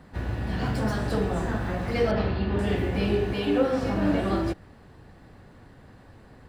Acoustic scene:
cafe